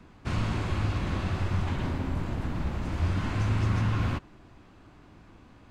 Small city park athmosphere 1
Small city park surrounded by a highway and tramways and one building.
Recorded 2012-09-28 01:15 pm.
AB-stereo
trees, atmosphere, tram, traffic, soundscape, park, people, atmospheric, Russia, 2012, Omsk, cars, background, city, September, saw, hum, residential, atmo, noise, rumble, ambient, suburb, area, autumn, small-park, town, leaves, birds, background-sound